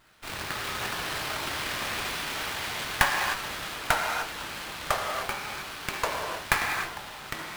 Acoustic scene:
kitchen